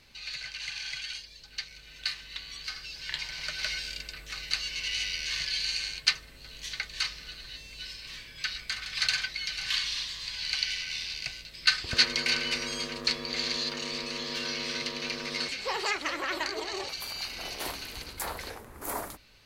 Caçadors de sons - Chuky
A workshop in which we are introduced to some tools and methodologies of Sound art from the practice of field recording. The sounds have been recorded with portable recorders, some of them using special microphones such as contact and electromagnetic; the soundtrack has been edited in Audacity.
Cacadors-de-sons, Fundacio-Joan-Miro